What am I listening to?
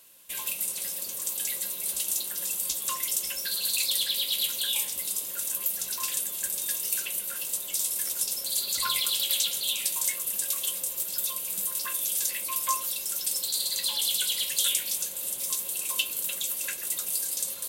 Water Fountain 01
ambiance, ambience, ambient, atmosphere, field-recording, fountain, nature, stream, water